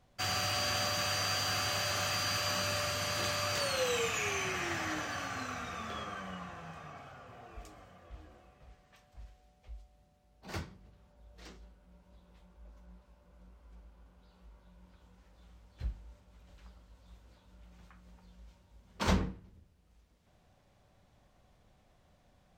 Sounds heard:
bell ringing, door open close, footsteps, vacuum cleaner